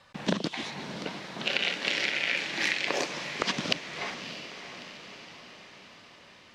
MySounds GWAEtoy Carpet
TCR, recording